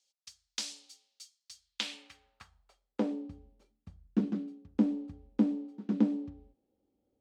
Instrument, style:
drum kit, rock